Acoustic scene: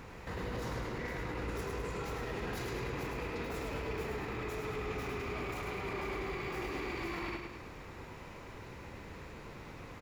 subway station